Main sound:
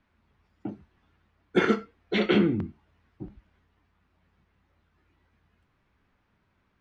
cough